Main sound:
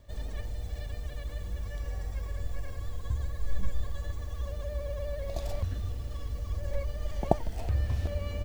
mosquito